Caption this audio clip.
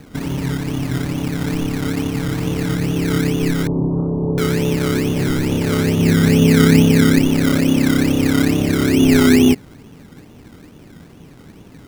Ocean water on the rocks of the Maine coast, with occasional seagulls in the background. A fishing boats passes from L to R starting at about 1:50.